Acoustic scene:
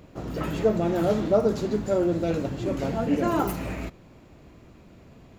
restaurant